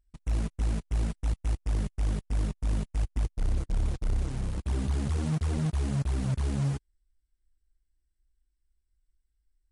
Short decay and release dark hoover.
hoover, hard, dark